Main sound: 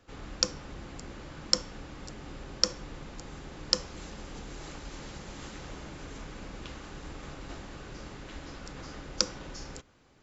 valve